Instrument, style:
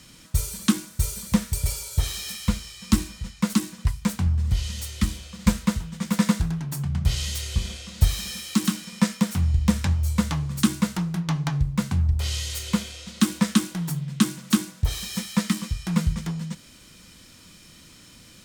drum kit, neworleans